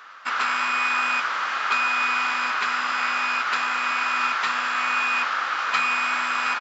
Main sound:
slide rail